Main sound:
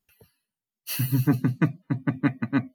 laughter